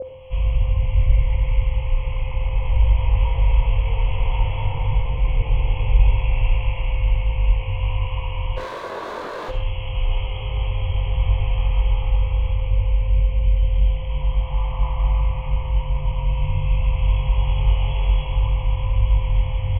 Scary Factory 02
demon, horror, factory, survival-horor, game, creepy, haunted, slender, engine, creak, scary-sounds